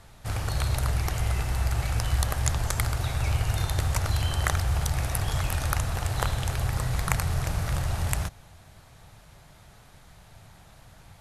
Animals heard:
Gray Catbird